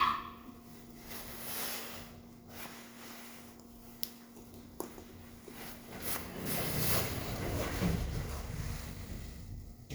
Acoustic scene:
elevator